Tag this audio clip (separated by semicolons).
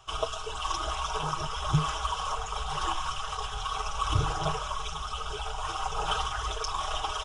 pipe; sound-effect; water-tank; movie-sound; ambient; water; field-recording; water-spring